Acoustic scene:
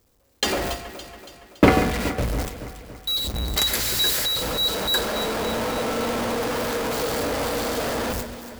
kitchen